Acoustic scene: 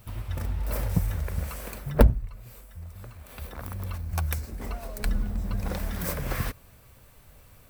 car